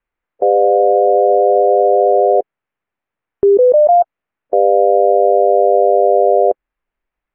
A major chord + minor 7th with following samples (listed in order):
An equal tempered arpeggio
The matching equal tempered chord
An arpeggio with just intonation
The matching chord with just intontation
chord, equal-tempered, intonation, just, m7, minor-seventh, tuning